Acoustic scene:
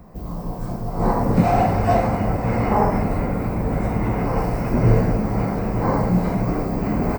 elevator